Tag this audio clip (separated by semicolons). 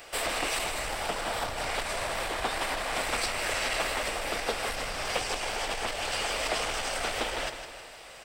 carriage; interior; railway; steam; train; wooden